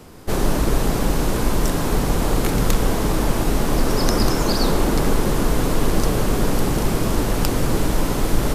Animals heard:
Magnolia Warbler